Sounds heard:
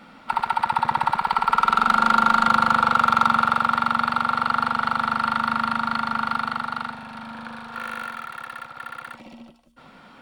mechanisms